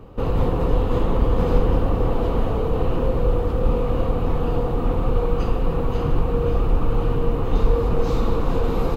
Budapest Metro line 2. from Örs vezér tere to Blaha Lujza tér (five stations). Ambiance sounds were recorded by MP3 player during the trip.
subway, underground, metro, transport, motor, vehicle, field-recording, horror